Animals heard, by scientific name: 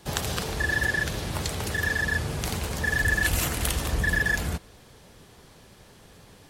Oecanthus rileyi